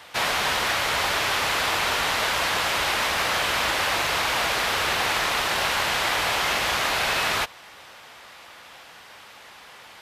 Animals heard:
Red-breasted Nuthatch